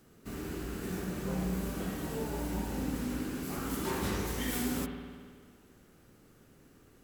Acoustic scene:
restaurant